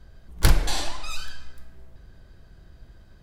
porta abrindo 2
Door opening inside an empty building.
open, reverb, wood, door, lock